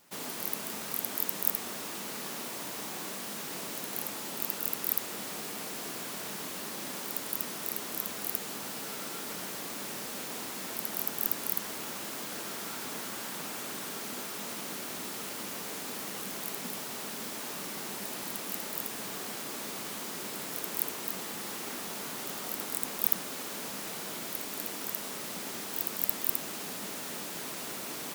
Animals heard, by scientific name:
Barbitistes yersini